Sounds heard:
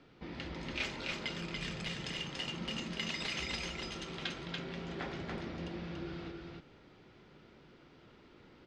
keychain